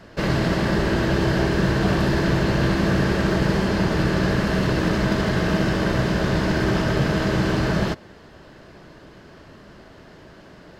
concrete saw and gennie ashford
what more can you ask for? A beautiful, clear, quiet, hot summer day and then all of a sudden some workmen are digging up the road. Sounds of a concrete saw and a generator.
construction, roadworks, saw, generator